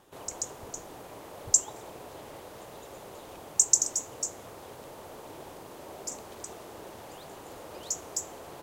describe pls
Robins often come near you during winter, so I could record this one reasonably well. Other birds (and distant shots) in background